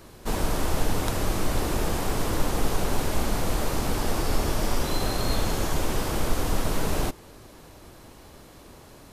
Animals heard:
Black-throated Green Warbler